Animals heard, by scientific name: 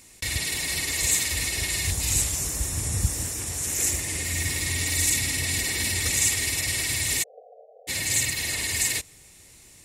Psaltoda harrisii